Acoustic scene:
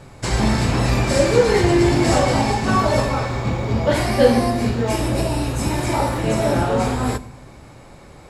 cafe